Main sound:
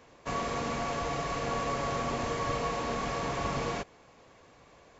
fan